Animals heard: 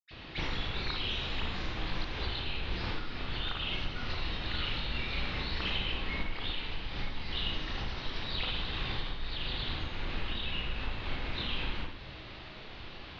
American Crow, Black-capped Chickadee, Indigo Bunting, Ovenbird, Red-eyed Vireo, Rose-breasted Grosbeak